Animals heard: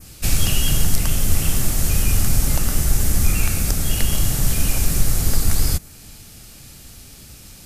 American Robin, Black-throated Blue Warbler